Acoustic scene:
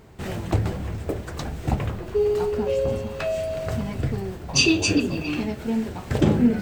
elevator